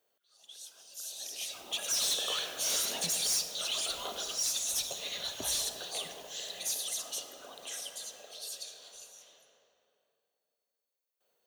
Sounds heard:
whispering, human voice